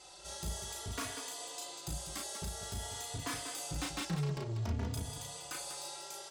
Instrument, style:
drum kit, rock